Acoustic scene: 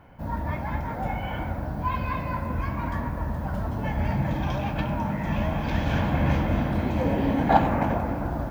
residential area